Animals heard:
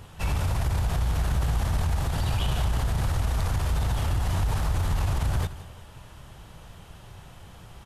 Red-eyed Vireo